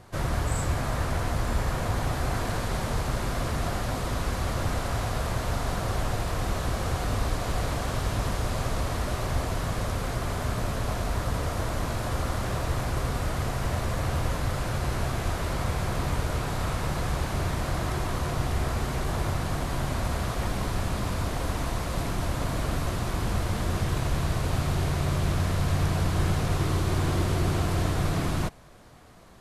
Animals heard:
Cedar Waxwing